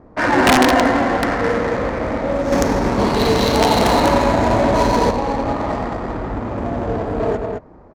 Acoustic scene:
subway station